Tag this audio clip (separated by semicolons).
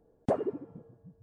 Effect; Kick; FX; Synth; BASS; Studio; DEEP; Sound; ONE-SHOT; One; Dub; wobble; Percussion; Special; Shot; Sequence; FAT; Drum; sample